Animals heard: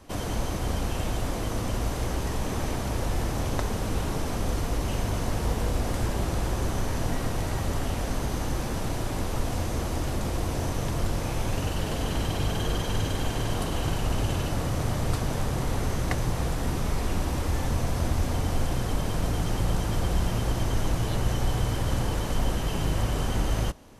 Hoffmann's Woodpecker